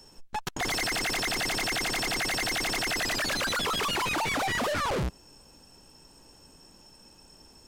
Gabe Leadon
Yeah a lead.. you trance bitches!
coleco, experimental, rythmic-distortion, core, just-plain-mental, bending, murderbreak, glitch, circuit-bent